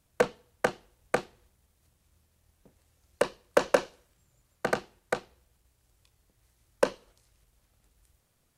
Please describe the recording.
wood that creaks or steps on the wood
board, cleaner, creaks, improvised, percs, plank, rubbish, steps, wood, wooden